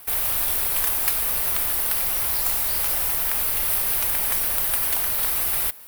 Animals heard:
Scarlet Tanager